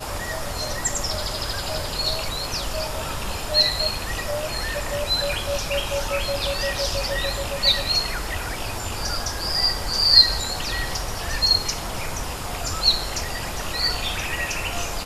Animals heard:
Emerald-spotted Wood-Dove